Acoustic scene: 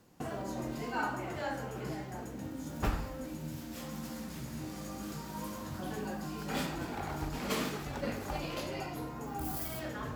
cafe